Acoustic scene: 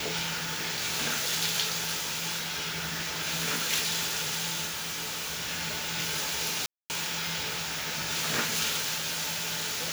restroom